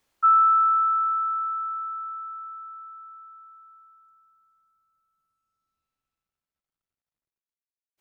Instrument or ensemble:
vibraphone